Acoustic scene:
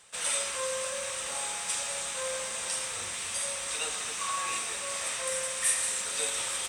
cafe